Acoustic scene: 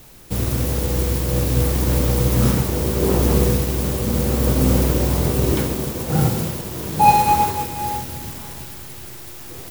elevator